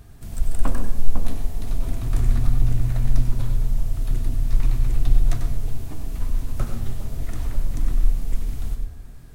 In college English class. Writing the essay part of my final using the braille sense U2. Recorder in pocket r-05.
braille, class, college, display, essay, note, notes, note-taker, qwerty, spelling, typing, vibration, vibrations, writing